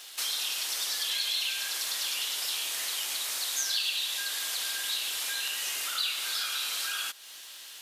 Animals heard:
American Crow, Blue Jay, Chipping Sparrow, Ovenbird, Red-eyed Vireo